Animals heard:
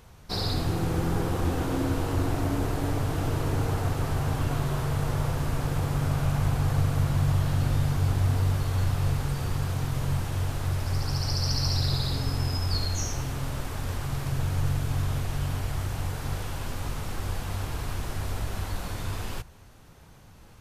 Black-throated Green Warbler, Pine Warbler, Winter Wren